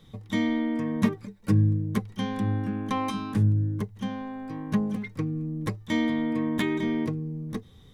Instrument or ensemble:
acoustic guitar